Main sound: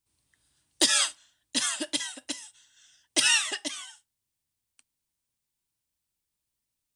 cough